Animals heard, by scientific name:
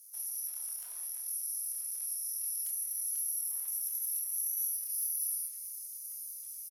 Cicada barbara